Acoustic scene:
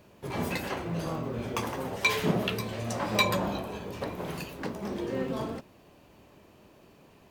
crowded indoor